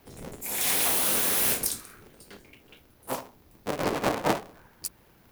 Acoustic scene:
restroom